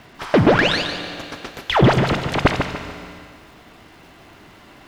ELECTRIBE SQUELTCH 1
A deep, squeltchy sound I made on my Korg Electribe SX. it's a drum sample run through various fx.